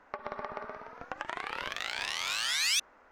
little click feedback
Percussice clip processed with delay modulation feedback